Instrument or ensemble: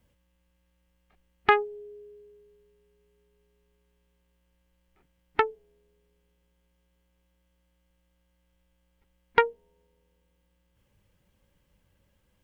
electric guitar